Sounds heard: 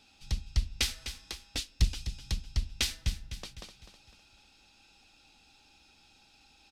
drum kit, percussion, musical instrument, music